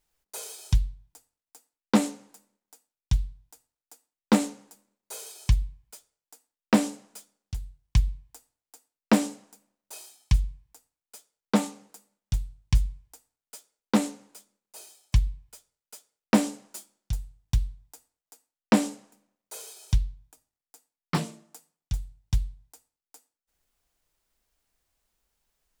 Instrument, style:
drum kit, rock